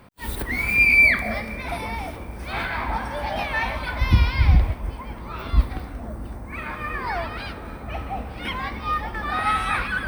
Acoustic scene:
park